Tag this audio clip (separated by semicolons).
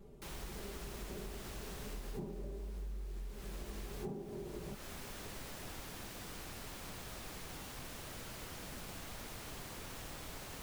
crowd; dog; fireworks; russia; moscow; alarm; celebration